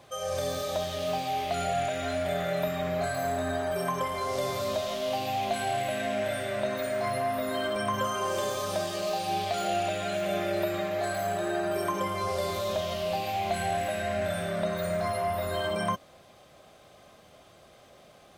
Ethereal Orchestra used in Kontakt.
My Original Track: